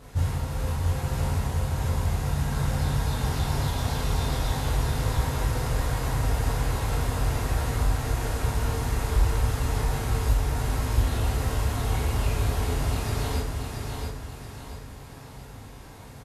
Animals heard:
Ovenbird